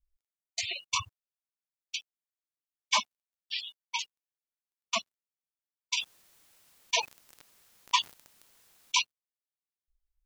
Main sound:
throat clearing